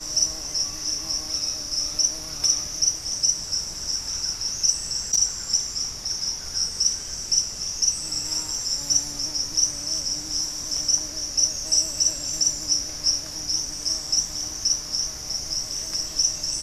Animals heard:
Black-faced Antthrush, Red-bellied Macaw, Thrush-like Wren